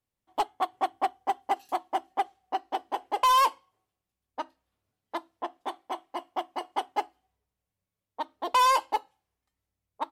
190208 chicken hen
My mother-in-law's hen is going to lay an egg....
Hen, Chick, Chicken